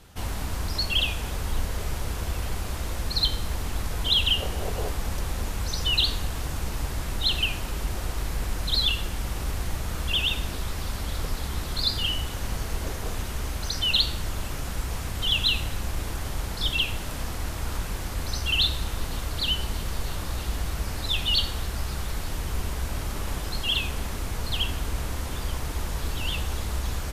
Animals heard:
Common Yellowthroat, Ovenbird, Red-eyed Vireo